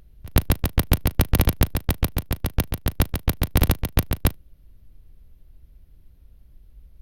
plastikman-pattern-108bpm
glitch, clicks, minimal, 108, plastikman